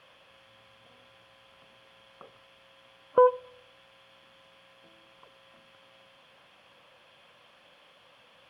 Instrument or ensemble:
electric guitar